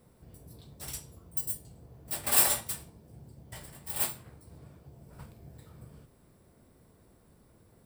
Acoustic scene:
kitchen